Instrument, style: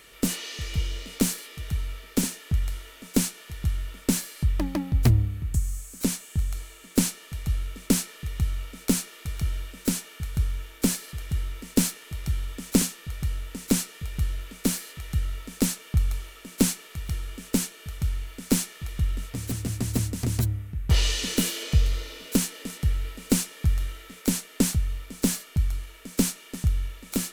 drum kit, rock